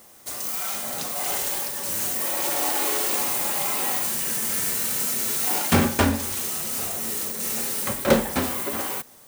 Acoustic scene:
kitchen